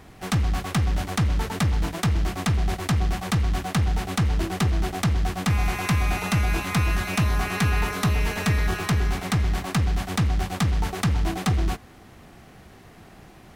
Trance Train
loop, 140bpm, dance, techno, trance